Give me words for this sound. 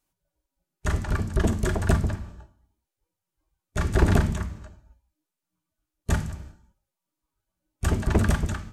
pound door
urgent door pounding, with the knocker on both sides of the door with the mic in a stationary location.
close, door, knock, pounding, urgent, wood, wooden